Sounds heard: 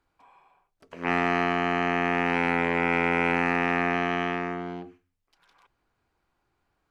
wind instrument and woodwind instrument, musical instrument, music